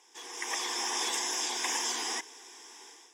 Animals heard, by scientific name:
Neotibicen pruinosus